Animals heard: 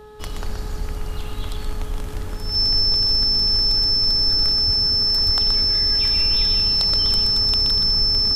Blue-headed Vireo, Hermit Thrush, Swainson's Thrush